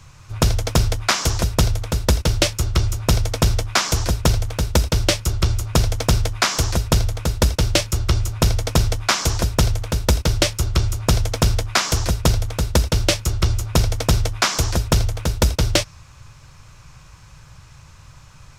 dl 90bpm
loop 90 pbm
drum, 90, loop, bpm